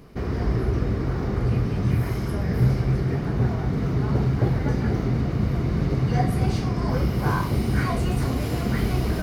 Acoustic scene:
subway